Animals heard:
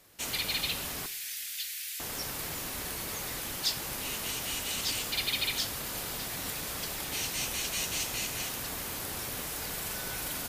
Rattling Cisticola